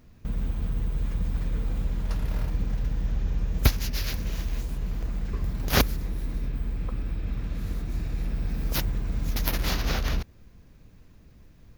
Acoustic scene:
bus